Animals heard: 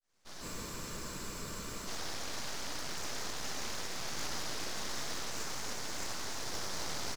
Blue Jay